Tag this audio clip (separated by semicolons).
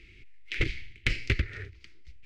sound-artist; dropping; drop; stupid; fail; fall; problem; breaking